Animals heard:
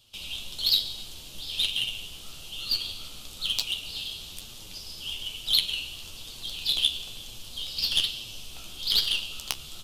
American Crow, Red-eyed Vireo